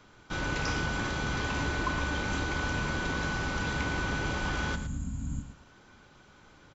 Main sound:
pump